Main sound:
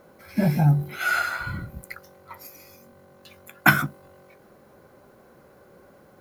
sigh